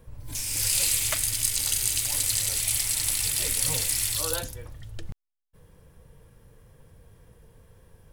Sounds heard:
sink (filling or washing), water, domestic sounds and home sounds